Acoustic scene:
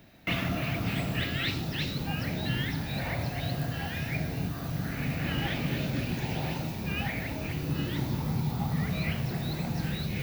park